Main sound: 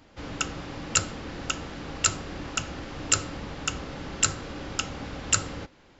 valve